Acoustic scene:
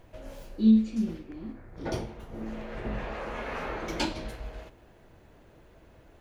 elevator